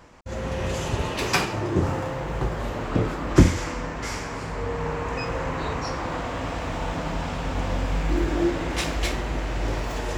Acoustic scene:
elevator